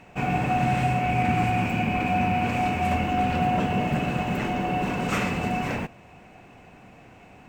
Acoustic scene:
subway